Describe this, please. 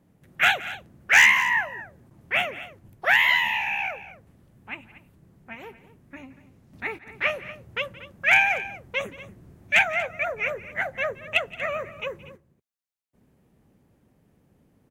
erin gremlin sounds
Silly gremlin-y sounds, I suppose. Created by voice and recorded on an H4n Zoom.
creature, gremlin, growls, noises, yells